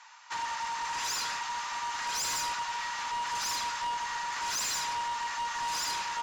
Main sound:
slide rail